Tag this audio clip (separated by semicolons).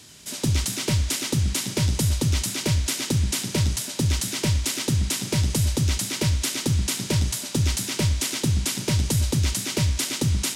90s; Amen; Bass; Break; Breakbeat; Breaks; Dance; Drum; Drums; Early; House; Jungle; loop; n; Old; Rave; School; Techno